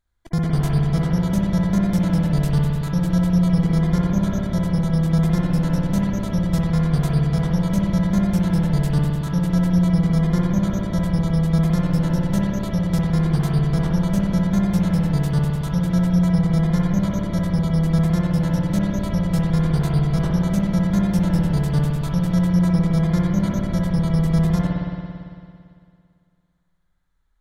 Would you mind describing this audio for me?
Chase 8-Bit
This is my next 8-Bit-Chasing sound made with FamiTracker. This Sound can be used in 8-Bit games, or just for listening (Not for too long).